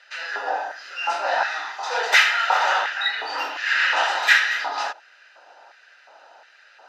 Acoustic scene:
crowded indoor